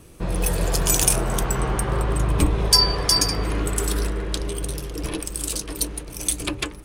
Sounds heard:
door open close, keychain